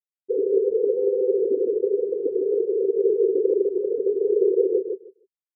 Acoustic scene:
street